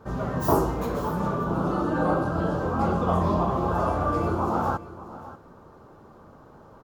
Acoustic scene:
crowded indoor